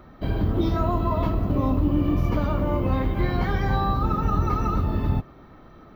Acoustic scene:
car